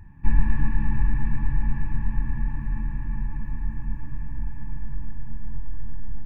The final soundclip of a movie soundtrack from a nearby star. Created using Metaphysical Function from Native Instrument's Reaktor and lots of reverb (SIR & Classic Reverb from my Powercore firewire) within Cubase SX. Normalised.